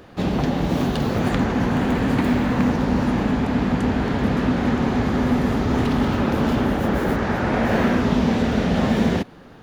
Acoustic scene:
subway